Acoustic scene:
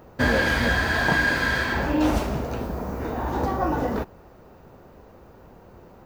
crowded indoor